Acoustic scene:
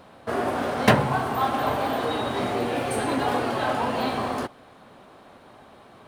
subway station